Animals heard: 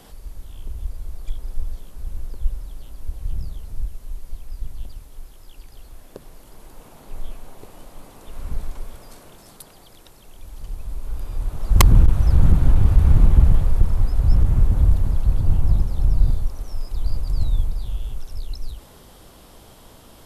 Eurasian Skylark